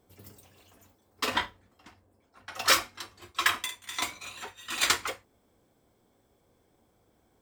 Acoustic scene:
kitchen